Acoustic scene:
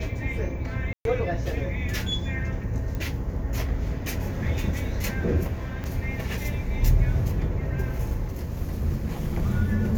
bus